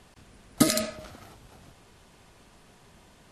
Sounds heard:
fart